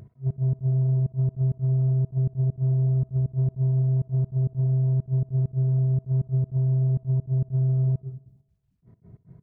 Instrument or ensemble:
renaissance organ